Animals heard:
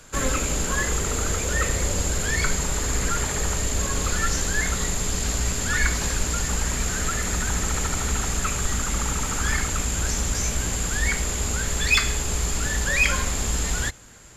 Gray-headed Chachalaca, Hoffmann's Woodpecker